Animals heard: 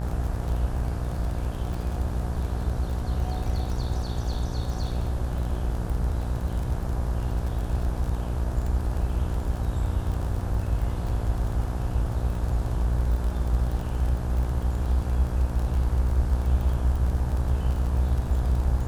Ovenbird